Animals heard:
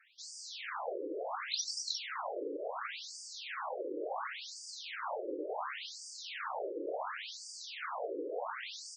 MacGillivray's Warbler